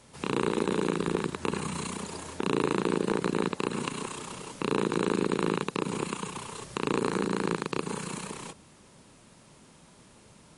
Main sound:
cat meow